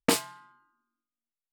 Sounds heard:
snare drum, drum, percussion, musical instrument, music